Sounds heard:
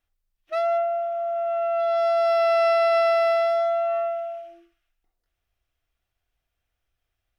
wind instrument and woodwind instrument, musical instrument, music